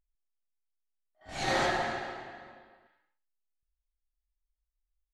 Woosh, Ghost, Arrow pass, Fast, Curse, short.
ghost, swish, swosh, woosh